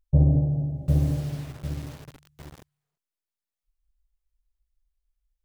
11 virus METALTANK
Exotic Electronic Percussion 5
electronic, exotic, percussion